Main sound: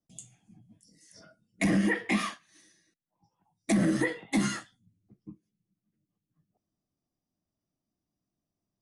cough